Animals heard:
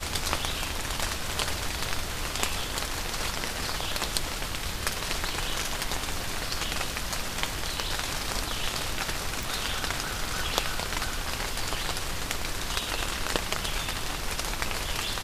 American Crow, Red-eyed Vireo